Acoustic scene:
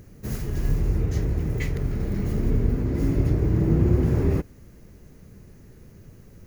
bus